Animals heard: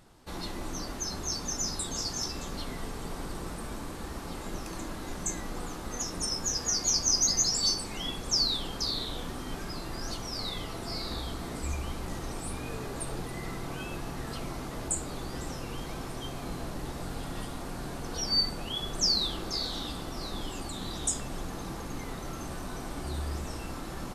Rufous-collared Sparrow, Slate-throated Redstart